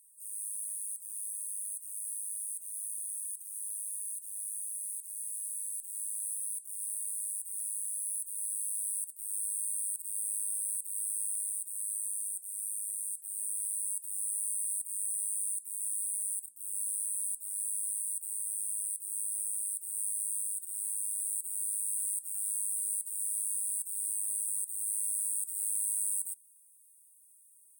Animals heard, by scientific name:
Neoconocephalus triops